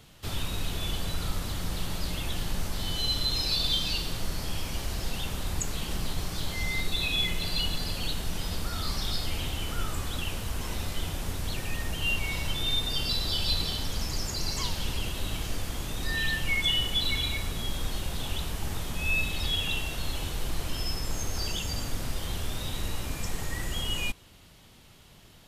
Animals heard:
American Crow, Black-and-white Warbler, Chestnut-sided Warbler, Eastern Wood pewee, Hermit Thrush, Ovenbird, Red-eyed Vireo, Yellow-bellied Sapsucker